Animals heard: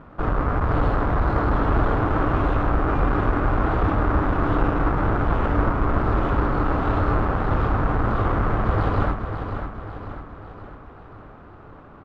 Eastern Wood-Pewee, Red-eyed Vireo